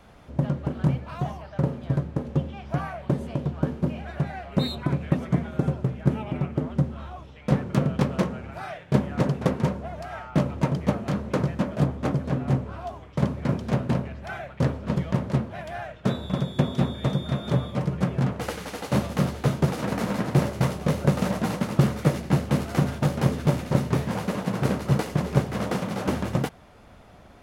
batucada far away distance barcelona
11 setembre background crowd people and radio talking in catalan
atmospheric, barcelona, background-sound, background, ambience, ambient, general-noise, batucada, away, distance, far, distant